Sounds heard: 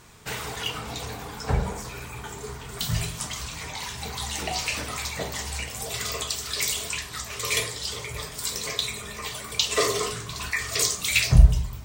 running water, toilet flushing